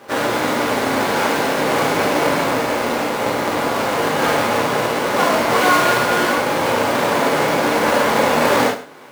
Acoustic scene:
street